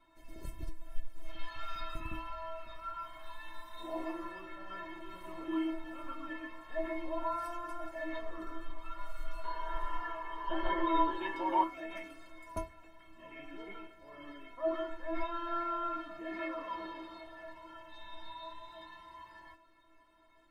161125-006americanfootball-st
American football in Lexington, Kentucky.
school, crowd